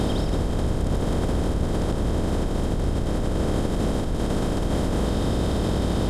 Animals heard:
Hawaii Amakihi